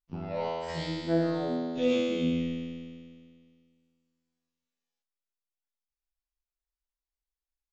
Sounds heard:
speech synthesizer, speech, human voice